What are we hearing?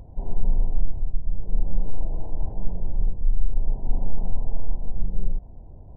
Ambient level / location sound
Level sound, ambient.